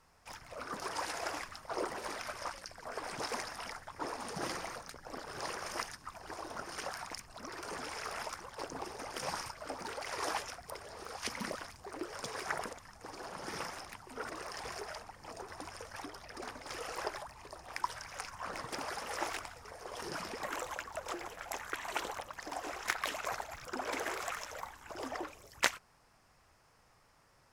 footsteps with rubber boots in deep water, then in small water, then on sand (2,10). Close up.
France, 2005
recorded with schoeps cmc6-mk4
recorded on fotex fr2